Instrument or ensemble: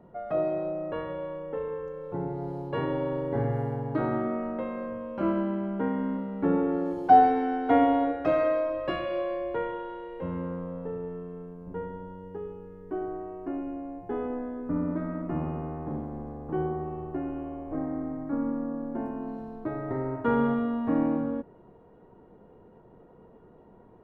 solo piano